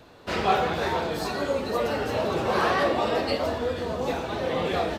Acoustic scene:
crowded indoor